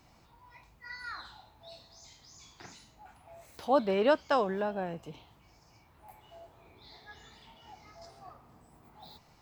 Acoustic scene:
park